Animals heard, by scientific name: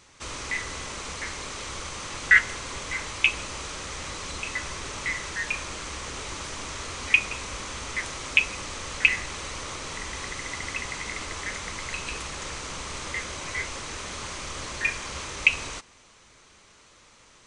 Boana bischoffi, Sphaenorhynchus surdus